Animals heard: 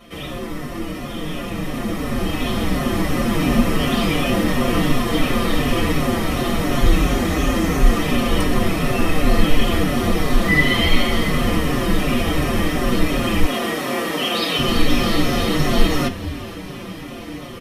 Black-and-white Warbler, Blue Jay, Ovenbird, Red-eyed Vireo, Wood Thrush